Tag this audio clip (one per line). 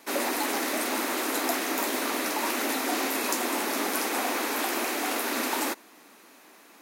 aviary
bird
birds
exotic
field-recording
lapwing
plover
starling
stream
tropical
water
zoo